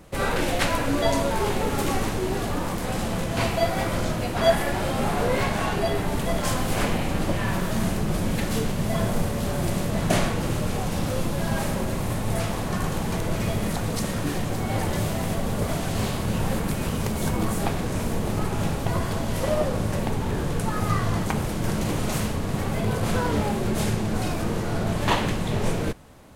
market - supermercato
market
lo-feelings